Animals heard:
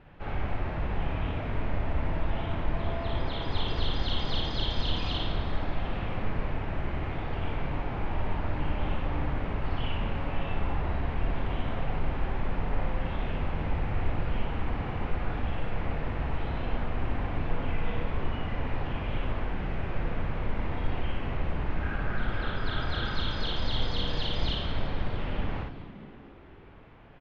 American Crow, Hermit Thrush, Ovenbird, Red-eyed Vireo